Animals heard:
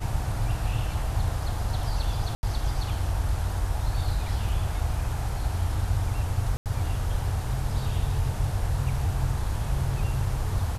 Eastern Wood-Pewee, Great Crested Flycatcher, Ovenbird